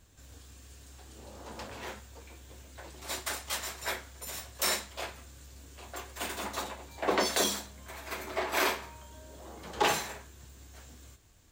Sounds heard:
cutlery dishes, phone ringing, running water, wardrobe drawer open close